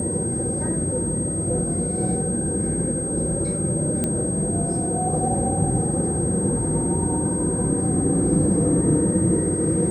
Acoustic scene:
subway